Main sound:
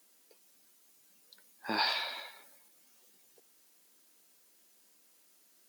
sigh